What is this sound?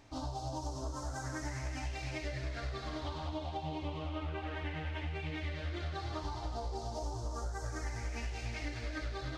Bounce seq 5
Chopped choir vocals. slightly off beat if your planning to use drums on it place the loop a fraction of a second before the first hit of the drums. 150 bpm
150-bpm, bass, bassline, beat, distorted, progression, sequence, synth, techno, trance